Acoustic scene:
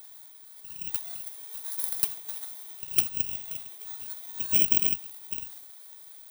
park